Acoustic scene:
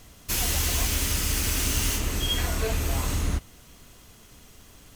bus